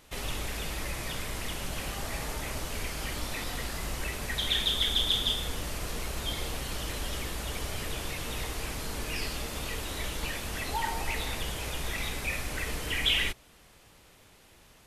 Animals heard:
Yellow-whiskered Greenbul